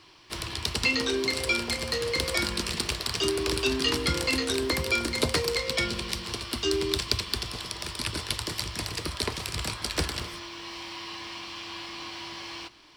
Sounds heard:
keyboard typing, phone ringing, vacuum cleaner